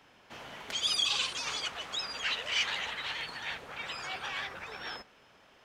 15.02.2014: about 15.00 in Miedzyzdroje. The Baltic coast. Sound of seagulls.
recorded on Martantz PMD661MKII + Shure VP88